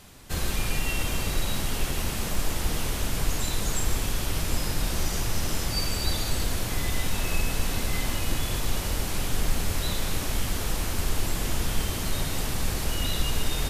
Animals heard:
Black-throated Green Warbler, Blackburnian Warbler, Blue-headed Vireo, Hermit Thrush